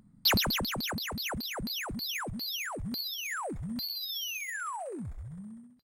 Some Flying Lotus-like FX. cheers :)